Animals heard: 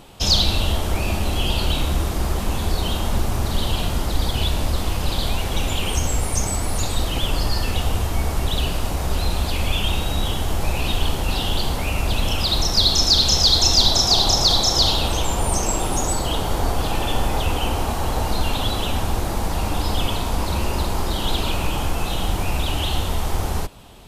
Blackburnian Warbler, Eastern Wood pewee, Ovenbird, Red-eyed Vireo, Scarlet Tanager